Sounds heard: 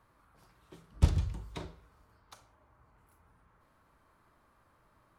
door open close, footsteps, light switch